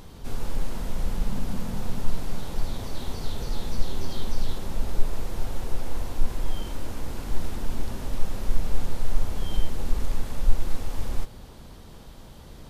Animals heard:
Ovenbird